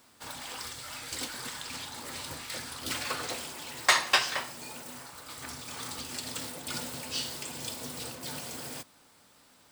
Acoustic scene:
kitchen